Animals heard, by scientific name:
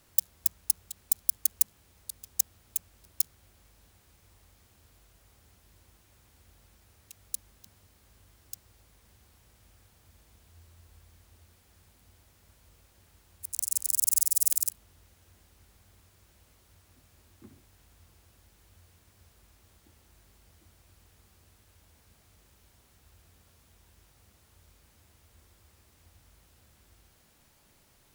Omocestus viridulus